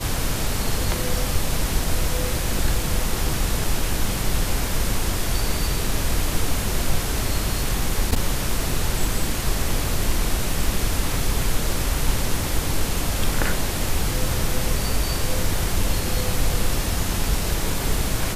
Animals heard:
Black-throated Green Warbler, Brown Creeper, Mourning Dove